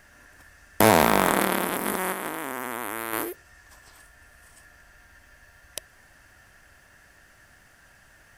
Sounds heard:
fart